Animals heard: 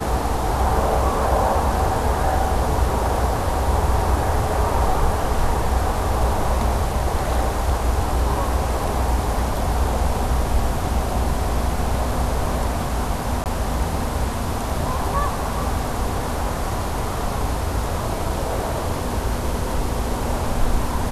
Canada Goose